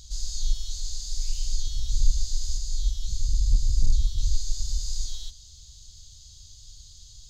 A classic deep woods, summer soundscate. The insects' droning seems to slow everything down as the high tempuratures bake the land. Every now and then you'll hear some bird calls in this recording. Towards the end, the insects temporarily stop and a goldfinch answers with his/her own call.
summer-woods, woods, field-recording, deep-woods, cicadas, summer, forest, sound-scape, insects, nature